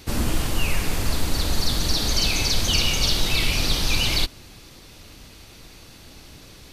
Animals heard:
American Robin, Black-throated Blue Warbler, Ovenbird, Pine Warbler, Veery